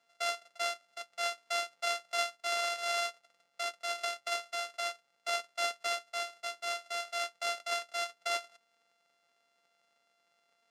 Aerosol spray can - Binaural
Here's a short recording of an aerosol spray can recorded with a binaural setup.
** USE HEADPHONES FOR THIS RECORDING**
spray-can, air-freshener, field-recording, aerosol, binaural-imaging, headphones, binaural, dummy-head